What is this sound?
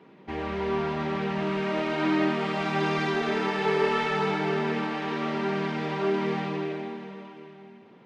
classical strings
i did this on keyboard hope you like it have a nice day :)
movie, film, love-film, org, orchestra, strings, cinematic, slow, orchestral